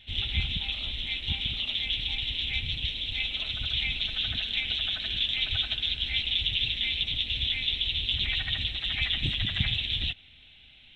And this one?
This is another recording of the deep nature going on at a little pond at an Episcopal Retreat center near Navasota TX